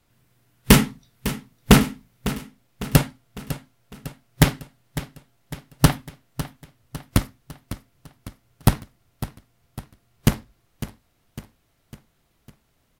Boxing - Sounds of Block
Sound of block in boxing in several different dynamics.
Thanks a lot and have fun!
Block, Boxing, effect, fight, fighting, fist, fists, gloves, h1, man, mono, punch, SFX, sound, soundeffect, sport, woman, zoom